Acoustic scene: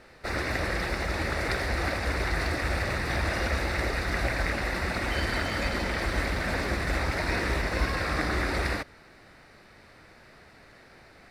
park